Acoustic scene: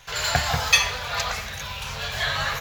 crowded indoor